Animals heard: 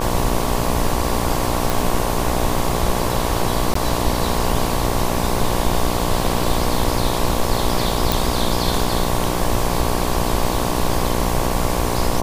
Northern Waterthrush, Ovenbird